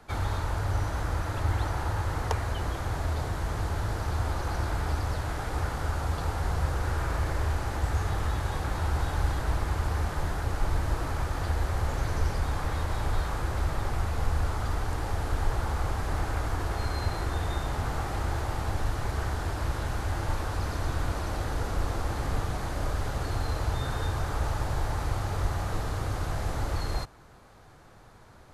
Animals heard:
Black-capped Chickadee, Common Yellowthroat, Gray Catbird, Red-winged Blackbird